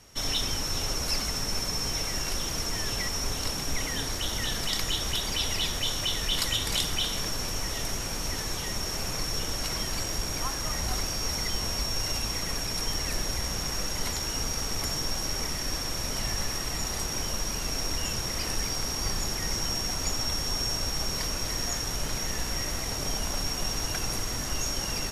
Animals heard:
African Emerald Cuckoo, Gray Apalis